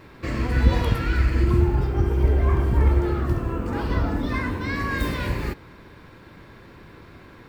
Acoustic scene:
park